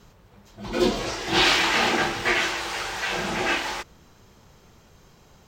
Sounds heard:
toilet flushing